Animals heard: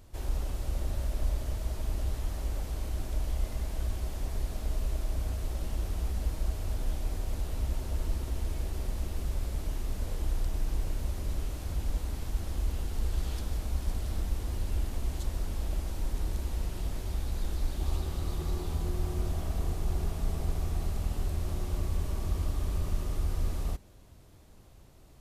Ovenbird